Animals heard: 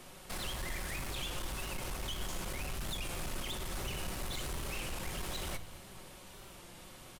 Black-headed Grosbeak